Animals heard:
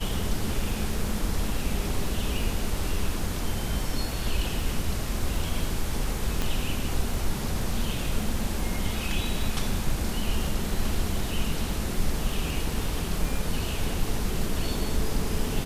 Hermit Thrush, Red-eyed Vireo